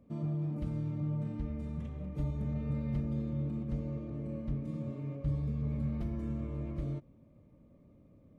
Guitar Music
Recorded, Music, Background, Guitar, Loop